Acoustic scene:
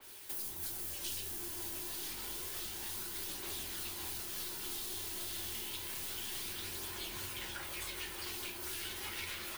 restroom